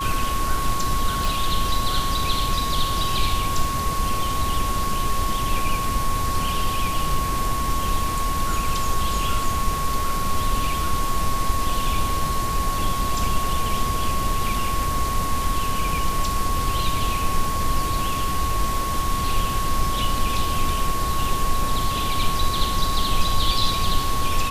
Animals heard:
American Crow, Black-and-white Warbler, Indigo Bunting, Ovenbird, Red-eyed Vireo